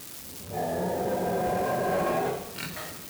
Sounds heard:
livestock and farm animals and working animals, animal